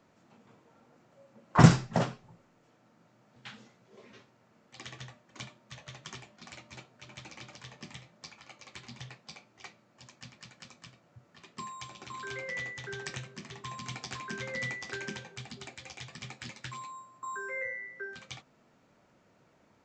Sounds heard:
keyboard typing, phone ringing, window open close